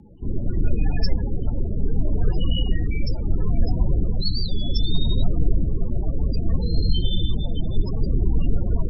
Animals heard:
Eastern Wood pewee, Wood Thrush